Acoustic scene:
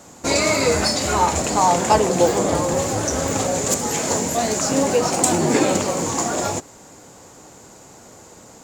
crowded indoor